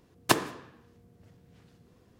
Theatrical Sandbag dropped near microphone on concrete floor.
Recorded with AKG condenser microphone M-Audio Delta AP